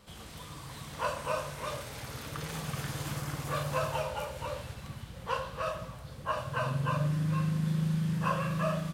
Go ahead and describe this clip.
JJMFX Ayutthaya dogs barking with voices and bikes
Ayutthaya, Barking, Dogs, Hectic, Thailand